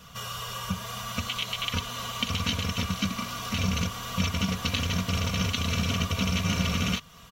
WD JD - 7200rpm - FDB
A Western Digital hard drive manufactured in 2005 close up; spin up, writing, spin down. (wd1600jd)
disk, drive, hard, hdd, machine, motor, rattle